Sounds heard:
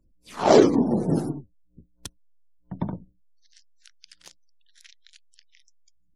packing tape and duct tape, domestic sounds and home sounds